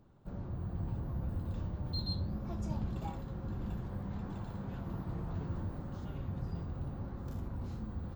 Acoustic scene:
bus